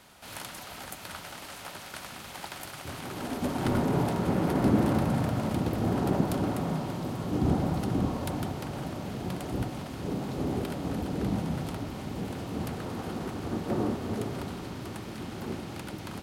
thunder & rain (Berlin august07)
A recording session from August 21st, 2007, in Berlin, germany.
full stereo recording from a window. Tapespeed was 19cm/sec. Some older OWRO tape used.
donner, rain, regen, thunder